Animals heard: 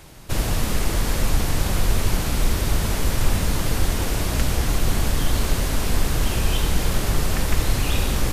Red-eyed Vireo